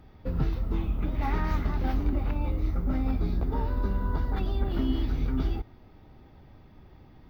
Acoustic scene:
car